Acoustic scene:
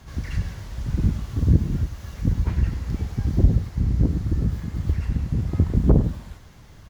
residential area